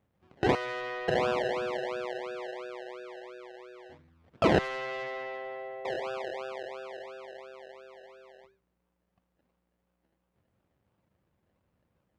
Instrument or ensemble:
electric guitar